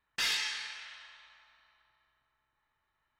crash 2 hit 1
This was a hard hit on my trash can of a 14" cymbal.